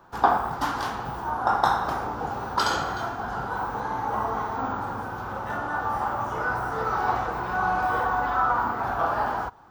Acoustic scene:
cafe